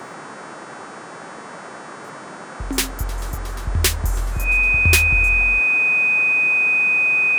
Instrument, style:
drum kit, neworleans